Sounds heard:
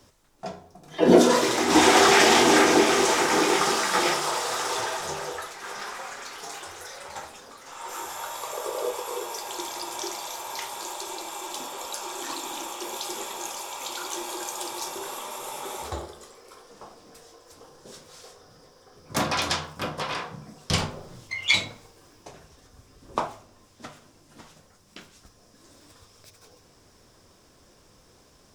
door open close, footsteps, running water, toilet flushing